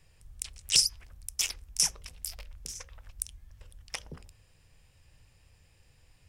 slime noise 8 1
Slime noises done by J. Tapia E. Cortes
putty, GARCIA, goo, slime, live-recording, Mus-152, SAC